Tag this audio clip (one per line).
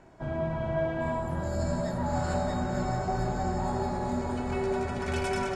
Ambient
Asia
Asian
Atmo
Atmosphere
Cinematic
Dark
Fantasy
Film
Horror
Mood
Movie
Myst
Mystery
Oriental
Sad
Thriller
Wind